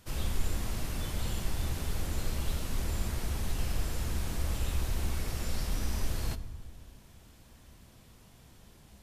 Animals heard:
Black-throated Green Warbler, Golden-crowned Kinglet, Red-eyed Vireo